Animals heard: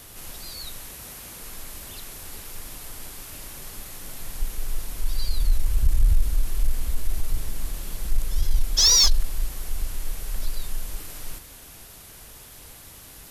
Hawaii Amakihi